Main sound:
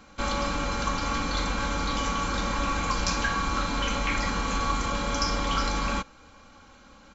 pump